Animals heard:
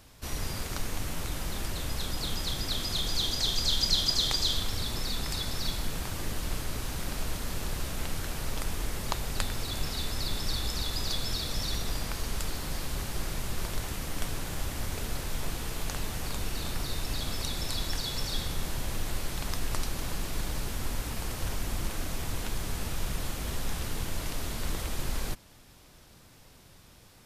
Black-throated Green Warbler, Ovenbird